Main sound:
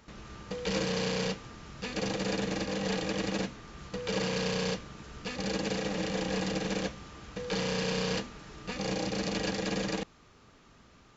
slide rail